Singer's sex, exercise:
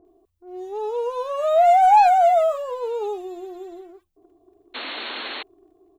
female, scales